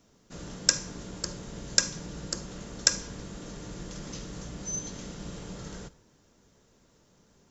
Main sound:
valve